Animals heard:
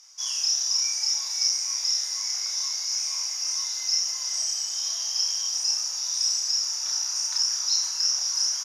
Purple-throated Fruitcrow, Ringed Antpipit, Ringed Woodpecker, Rufous-capped Antthrush, Thrush-like Wren